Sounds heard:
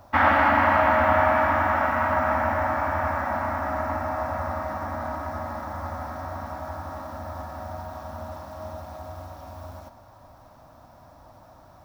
gong, percussion, musical instrument, music